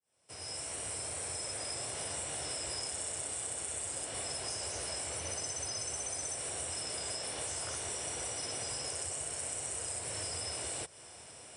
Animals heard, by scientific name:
Phyllomedusa distincta